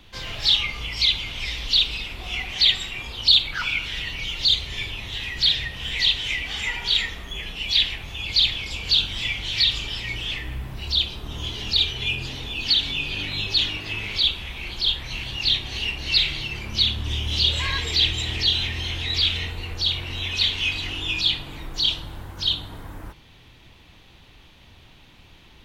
suburban atmos many birds
Suburban atmos. Wind through trees, bird calls.